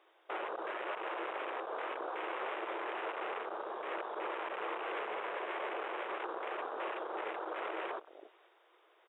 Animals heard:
Mountain Chickadee